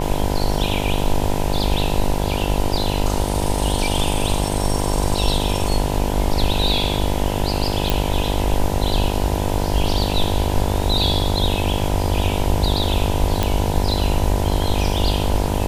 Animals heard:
Black-throated Green Warbler, Blue-headed Vireo, Eastern Wood pewee, Red Squirrel, Red-eyed Vireo